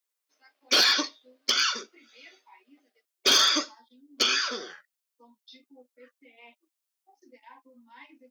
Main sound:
cough